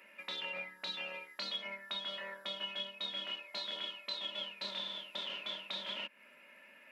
a freehanded introplay on the yamaha an1-x.
an1-x, freehand, played, syntheline, yamaha